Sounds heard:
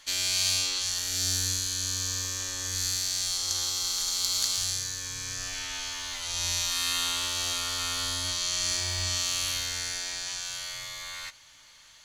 domestic sounds and home sounds